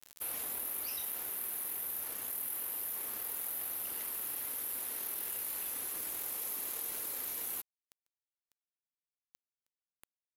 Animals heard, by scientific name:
Telmapsalta hackeri